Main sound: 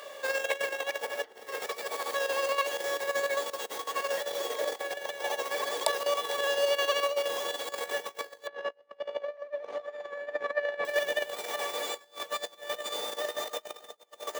mosquito